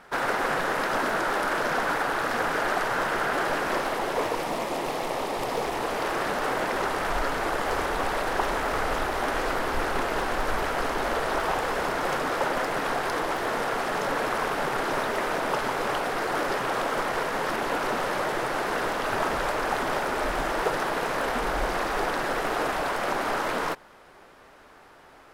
Khasaut river
Mountains river Khasaut, Karachay-Cherkessia, Russia
creek, mountains, water, stream, flow, river, rustling, rustle